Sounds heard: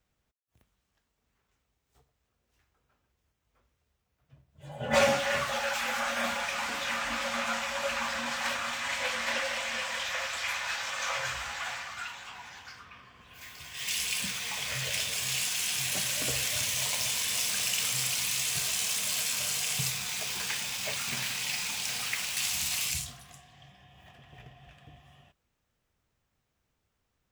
running water, toilet flushing